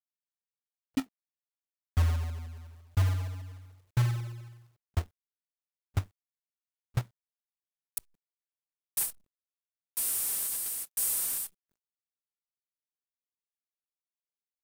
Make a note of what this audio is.
VOLCA DRUM SAMPLE CHAIN x32.wavSAMPLE CHAIN
VOLCA DRUM SAMPLEs korg volca for octatrack SAMPLE CHAIN